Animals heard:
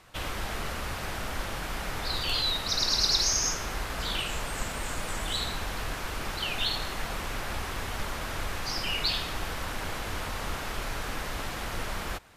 Black-throated Blue Warbler, Blackburnian Warbler, Red-eyed Vireo